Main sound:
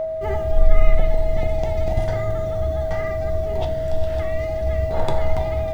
mosquito